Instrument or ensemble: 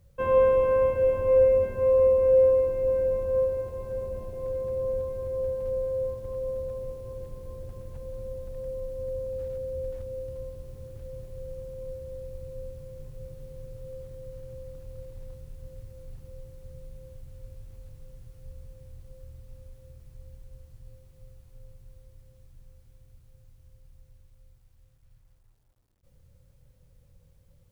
grand piano